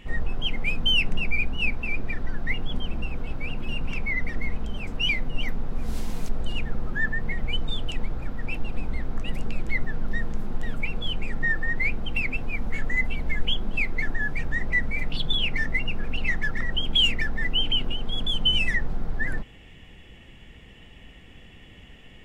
Birds Nature Forest
Birds, Forest, Nature